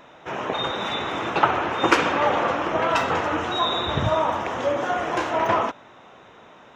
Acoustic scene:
subway station